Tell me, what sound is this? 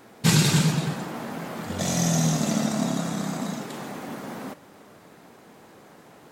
This is a female and male alligator mating pair. The "snoring" bellow that is quieter and comes first is the female. The "loud belching" bellow that is accompanied by water-shaking upward from the alligator's slightly-submerged back is the male. There are several of each, they take turns, although the male gets in the last "word." This pair lives in SW Florida at the Calusa Nature Center. Credit: Calusa Nature Center Planetarium
bellowing-alligators, ambient